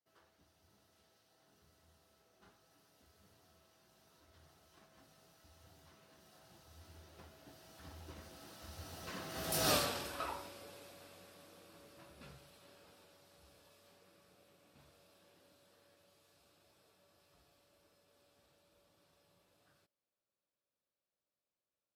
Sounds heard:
vacuum cleaner